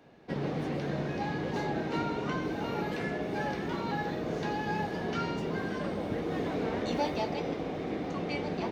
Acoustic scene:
subway